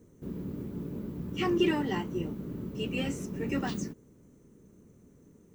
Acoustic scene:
car